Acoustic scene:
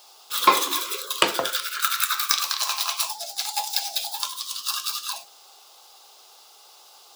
restroom